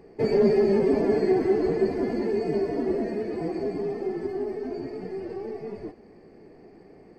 How else are going to warn your characters about their imminent abduction?
alien-sound-effects, Film, Ambiance, Artificial, Alien, Space